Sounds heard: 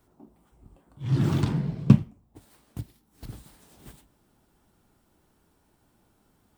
wardrobe drawer open close